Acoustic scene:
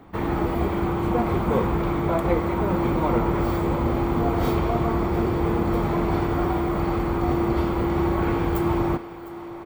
crowded indoor